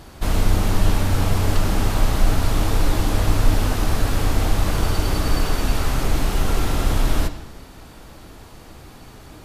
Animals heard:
Dark-eyed Junco, Ovenbird